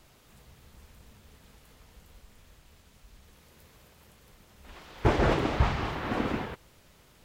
Nice crack of thunder - Recorded on June 18th 2006 in North Texas with Sony ECM-99 to Sony MD
field-recording, rain, thunder, thunderstorm